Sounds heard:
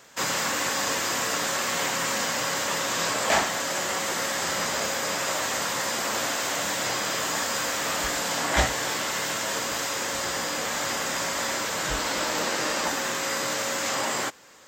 vacuum cleaner